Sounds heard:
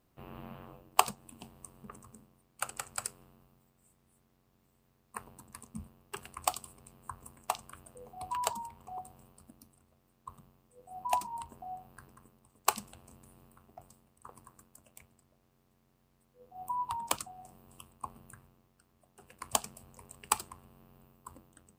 keyboard typing, phone ringing